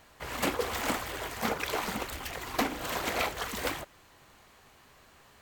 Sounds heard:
splash and splatter, liquid